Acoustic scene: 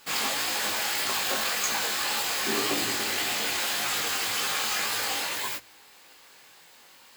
kitchen